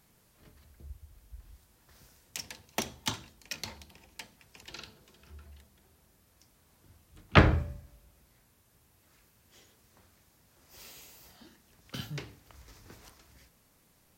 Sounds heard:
door open close, wardrobe drawer open close